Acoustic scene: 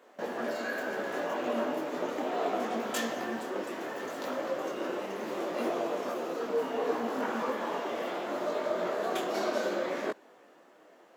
crowded indoor